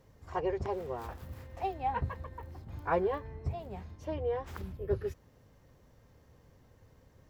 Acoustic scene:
car